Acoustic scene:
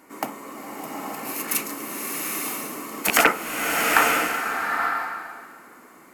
kitchen